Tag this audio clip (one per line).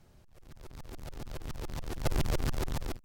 8bit
helicopter
videogame